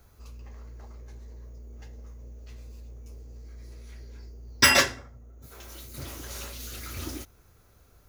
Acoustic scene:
kitchen